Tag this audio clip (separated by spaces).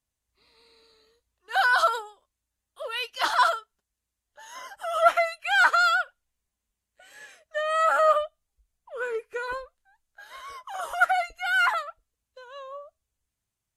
voice sad wake emotional tears up female crying acting scared no hurt whisper upset worried